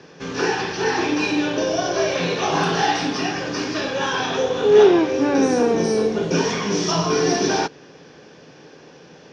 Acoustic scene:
restaurant